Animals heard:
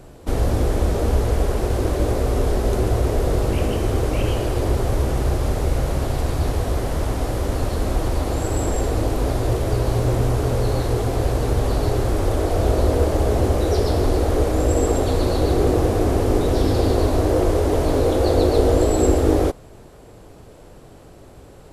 American Goldfinch, Cedar Waxwing, Great Crested Flycatcher